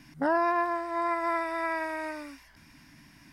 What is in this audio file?
Also known as rotom_scream02, this sound effect was recorded along with the first scream, but I never used this one myself.
cartoon, voice-acting, scream